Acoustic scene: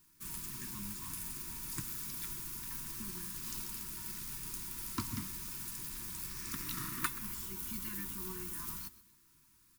restaurant